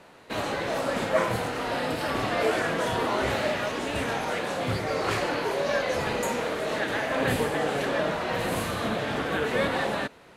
Town Hall Ambience
Zoom H2N recording of people talking in big indoor hall in rural Manitoba, Canada.
Hall, Talking, Town